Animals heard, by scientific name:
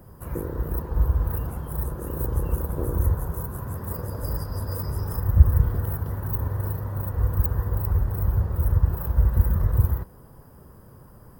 Chorthippus vagans